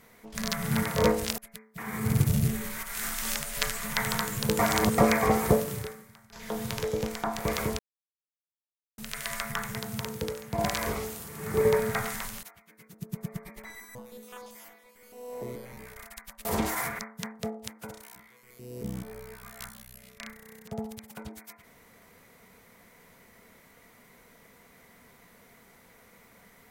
Sound of vinyl transients going through a frame drum resonator in kaivo...